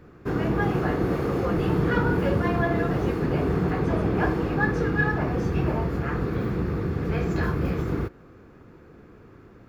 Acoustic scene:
subway